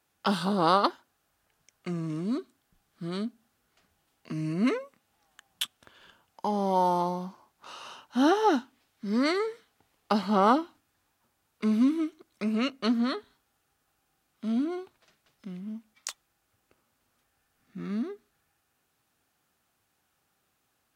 voice of user AS092866